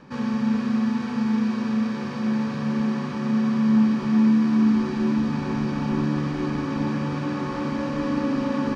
This bass is my friend he helps me play the same notes over and over and over but he never tells me what they mean and sometimes my fingers hurt.
granular, dream, texture, drone, bass, ambient